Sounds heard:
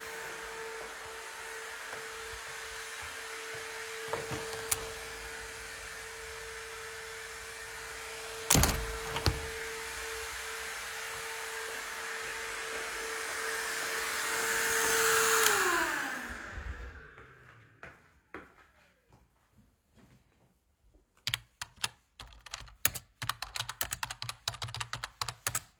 footsteps, keyboard typing, vacuum cleaner, window open close